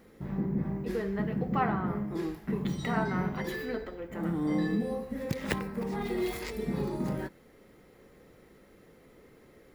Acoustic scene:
cafe